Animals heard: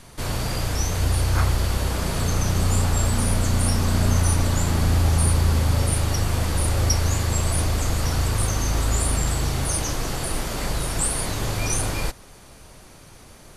Chestnut-capped Brushfinch, Yellow-backed Oriole